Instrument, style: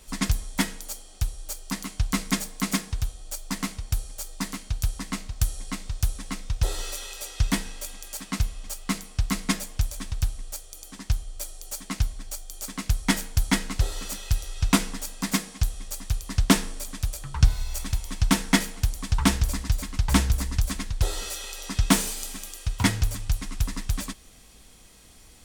drum kit, jazz